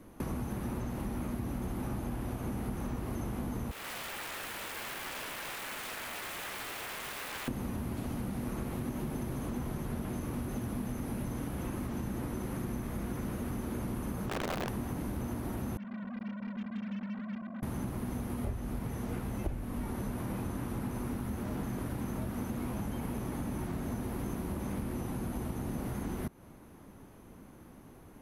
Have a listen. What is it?
raw weirdbirdnoise
Raw unedited recording of weird bird recorded with DS-40.